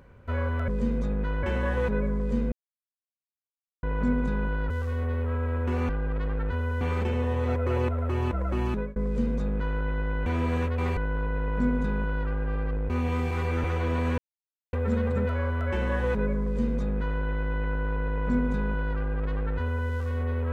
Many different samples, cut, sliced and mixed together
clarinette, guitare